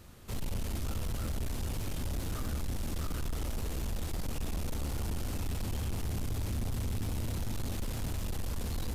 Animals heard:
American Crow, Red-eyed Vireo